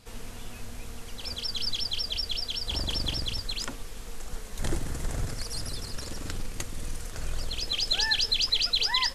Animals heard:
California Quail, Hawaii Amakihi